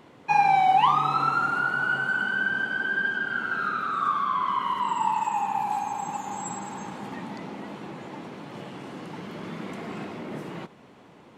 An ambulance in NYC.